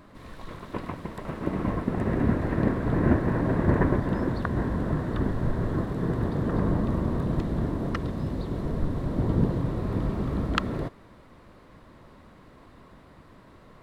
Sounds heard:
thunder, thunderstorm